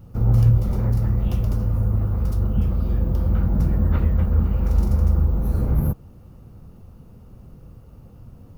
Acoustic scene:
bus